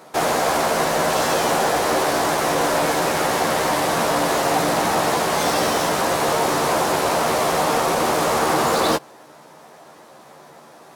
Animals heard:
American Goldfinch, Gray Catbird